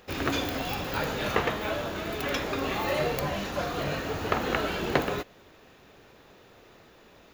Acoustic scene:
restaurant